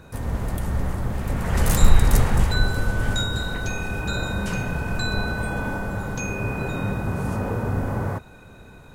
night wind 290312
29.03.2012: 12.30 a.m. Gorna Wilda street in Poznan/Poland. windy night in the balcony. Sound of blast of wind, dancing small-bells and flying over plane.
recorded from the balcony ground level. zoom h4n, no processing
small-bell, wind